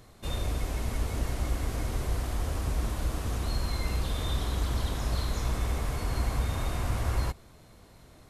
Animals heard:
Black-capped Chickadee